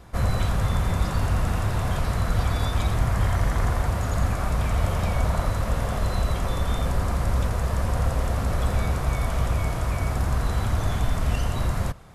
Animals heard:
Black-capped Chickadee, Common Grackle, Tufted Titmouse